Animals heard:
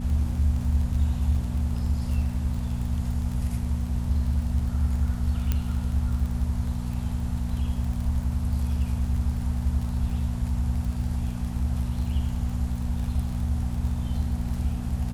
Red-eyed Vireo